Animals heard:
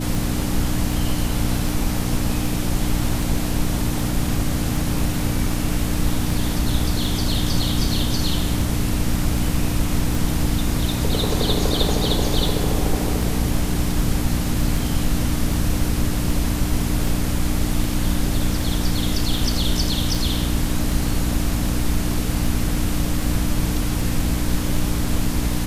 Eastern Wood pewee, Ovenbird, Pileated Woodpecker